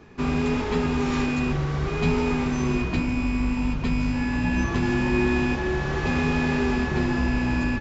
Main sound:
slide rail